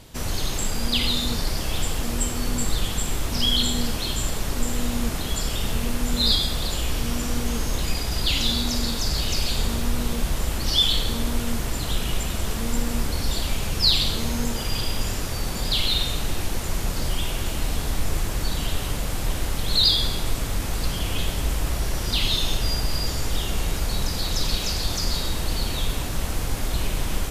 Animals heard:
Black-throated Green Warbler, Blue-headed Vireo, Ovenbird, Red-eyed Vireo, Unknown Mammal